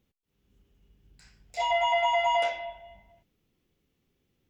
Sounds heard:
bell ringing